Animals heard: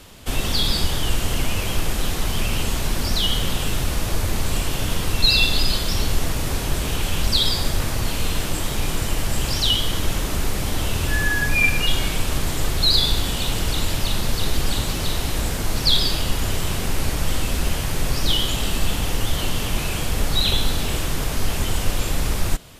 Blue-headed Vireo, Hermit Thrush, Ovenbird, Red-eyed Vireo, Scarlet Tanager